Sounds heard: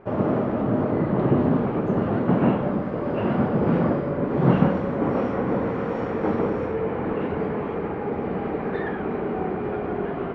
subway and metro and underground, rail transport, vehicle